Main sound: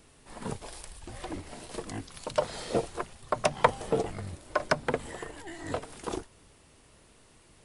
pig oink